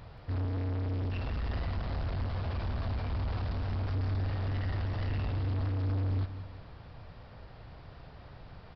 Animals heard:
Blue Jay